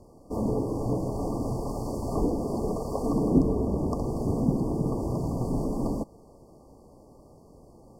Various thunder bolt noises, with different intensities.
storm, lightning, rain, thunder